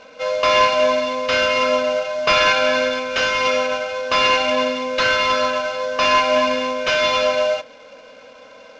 church bell 1
Mono recording of church bell in Lumbarda, Croatia. Recorded with DPA-4017 -> SQN-IVs -> Edirol R-44.